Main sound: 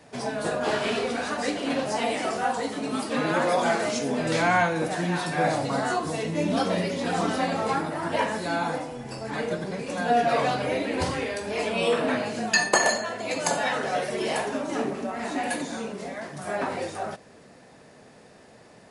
speech